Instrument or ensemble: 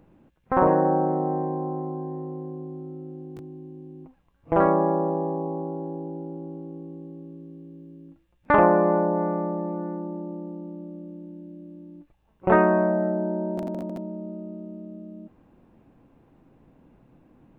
electric guitar